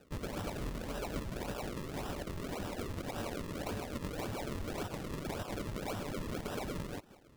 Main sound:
pump